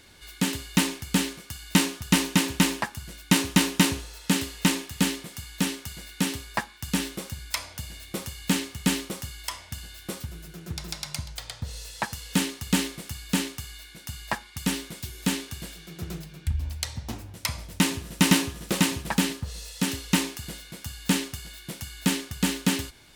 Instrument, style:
drum kit, afrocuban